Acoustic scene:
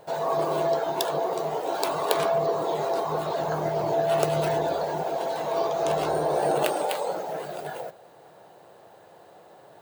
elevator